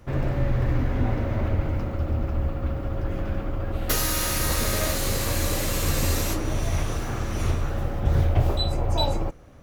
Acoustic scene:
bus